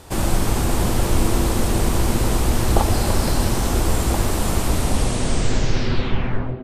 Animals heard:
Black-throated Blue Warbler, Ovenbird